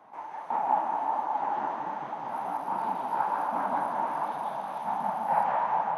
ns birds
Birds taking flight - a manipulation of a creaky door
abstract, created